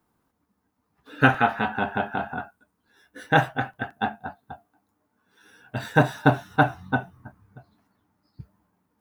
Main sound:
laughter